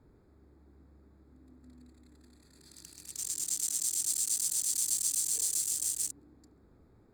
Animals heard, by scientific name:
Gomphocerippus rufus